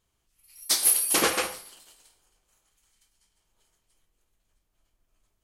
Big crash ambient 2
This sample is a crash of plastic and metal stuffs. Recorded with two condenser rode microphones and mixed with soundtrack pro.
(6 channels surround!)
room, hit, break, metal, surround, plastic, sound, crash, fx